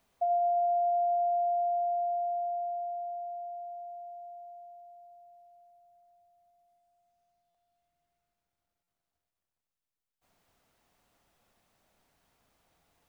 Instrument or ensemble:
vibraphone